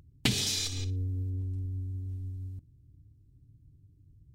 The dungeon drum set. Medieval Breaks
breakcore, dungeons, idm, medievally, dragon, medieval, breaks, rough, amen, breakbeat